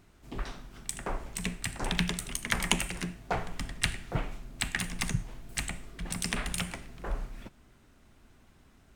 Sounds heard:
footsteps, keyboard typing